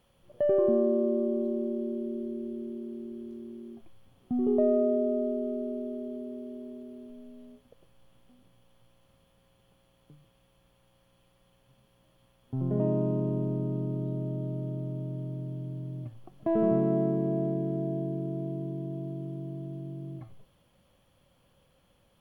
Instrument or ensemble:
electric guitar